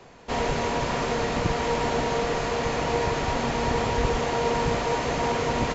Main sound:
fan